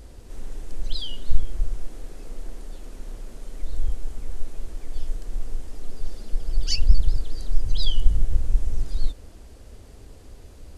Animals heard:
Hawaii Amakihi